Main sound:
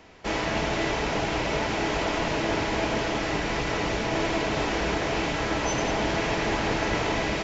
fan